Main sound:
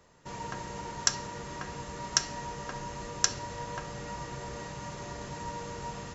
valve